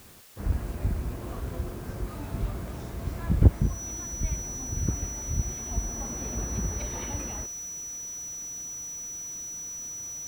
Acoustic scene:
residential area